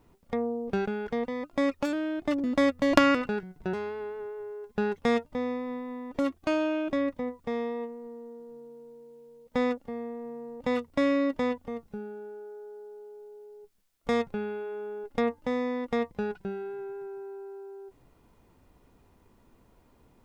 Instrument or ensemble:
acoustic guitar